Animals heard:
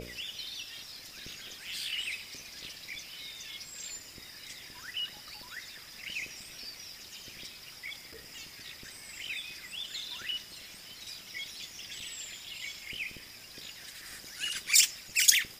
White-browed Sparrow-Weaver